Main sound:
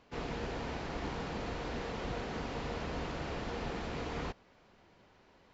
fan